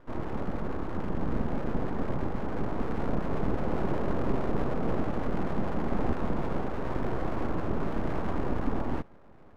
Underneath Highway
This is a sound recorded during July, 2011 in Portland Oregon.